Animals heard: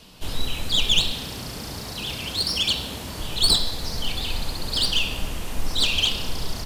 Chipping Sparrow, Pine Warbler, Red-eyed Vireo